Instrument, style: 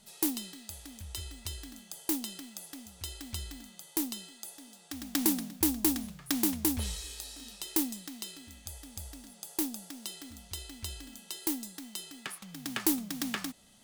drum kit, afrocuban